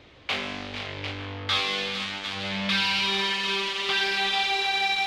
100 Dertill n Amp Synth 04
dirty, crushed, bit, digital, synth